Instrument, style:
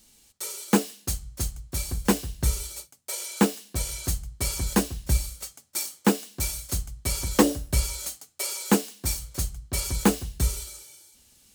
drum kit, hiphop